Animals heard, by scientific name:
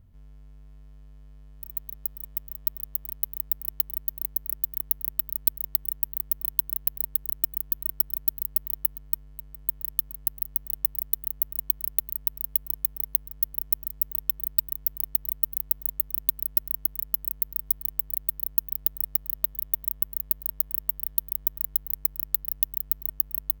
Barbitistes kaltenbachi